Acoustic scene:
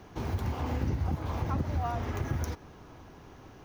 street